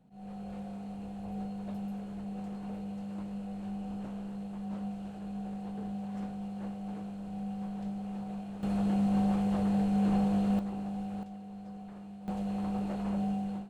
Engine of concrete mixer
Sound of running concrete mixer.
electric, engine, machine, motor